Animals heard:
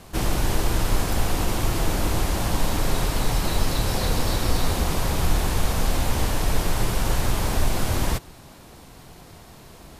Ovenbird